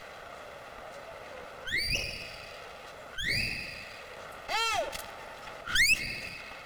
FX - Silbidos de aviso